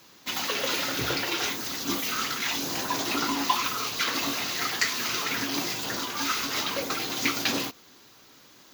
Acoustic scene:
kitchen